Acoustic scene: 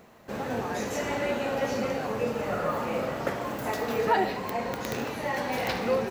cafe